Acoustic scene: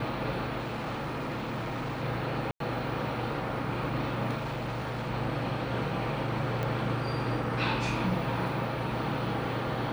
elevator